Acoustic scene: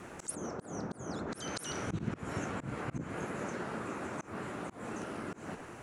park